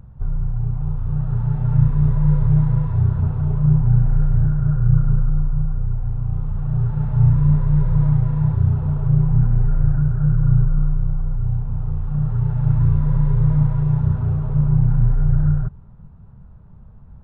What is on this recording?
A low engine hum